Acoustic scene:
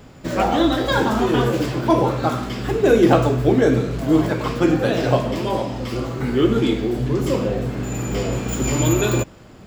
cafe